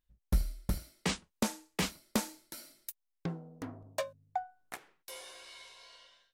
Po-33 Drum kit Natural Drums
(The Po-33 splits one sound file into a kit of 16 sounds. Hence why a sample pack like this is appreciated)
This one on the themes of an acoustic drum kit
By SoneProject :
Processing was done to set the sound in Mono, Hats overlayed on kicks/snares to save on the sampler's polyphony, Kick overlayed, trimmed a bit, normalized.
Hope you enjoy :)
drum, kit, Operator, percussion, po33, Po-33, Pocket, samplepack, Teenage-engineering